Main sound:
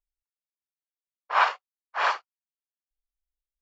sniff